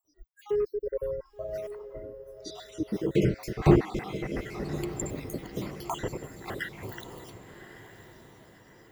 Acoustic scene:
elevator